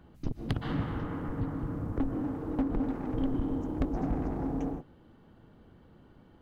This time when I cracked my wrists into my mic and distorted it, I *didn't* reverb it until it hit the ceiling, which meant that I got a really cool ambient sound that could be used in something like an abandoned area in Bioshock Infinite.